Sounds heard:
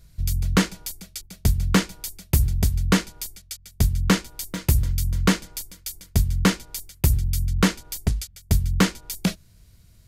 drum, drum kit, percussion, musical instrument, music